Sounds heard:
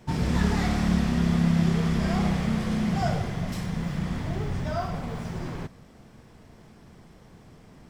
engine